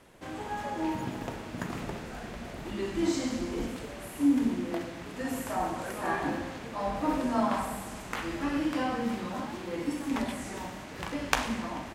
Train Station ambience
Just let record an ambience in the train station at Valence TGV. Multiples and typicals sounds from a train station. Like French announcements. more quiet ambience than the previous recording
announcement, crowd, field-recording, France, noise, platform, rail, railway, station, train, train-station